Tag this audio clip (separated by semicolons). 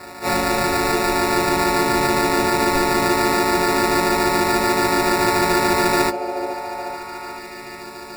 beach; field-recording; sea; waves